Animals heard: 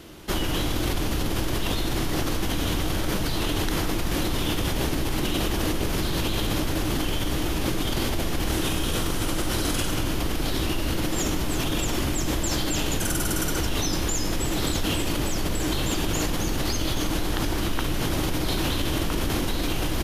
Red Squirrel, Red-eyed Vireo